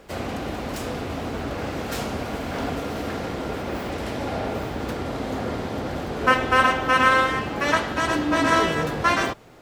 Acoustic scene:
subway station